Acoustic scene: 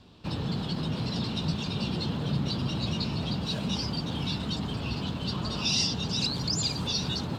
park